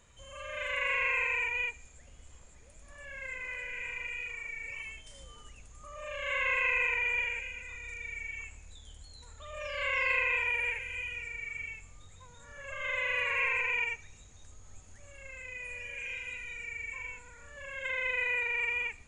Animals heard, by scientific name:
Ameerega picta, Leptodactylus fuscus, Physalaemus albonotatus